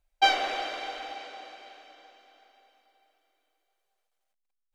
The alarm that is being heard when a door to the shuttle bay is opened.
siren, alarm, klaxon, horn, emergency, important, alert, warning